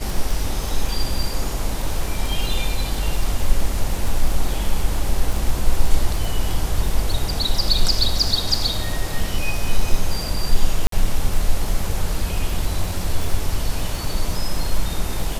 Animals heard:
Black-throated Green Warbler, Hermit Thrush, Ovenbird, Red-eyed Vireo